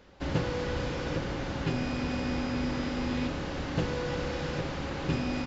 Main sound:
slide rail